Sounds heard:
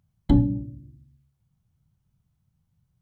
bowed string instrument, musical instrument, music